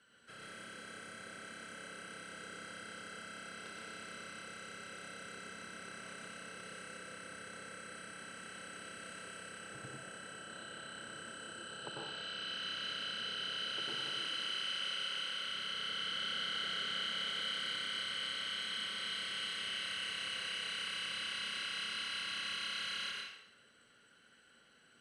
electromagnetic scan of a main railway close to the Dortmund TV tower.
high frequencies modulating and occasionally switching plus deeper tones at 200 Hz and lower.
recorded in Dortmund at the workshop "demons in the aether" about using electromagnetic phenomena in art. 9. - 11.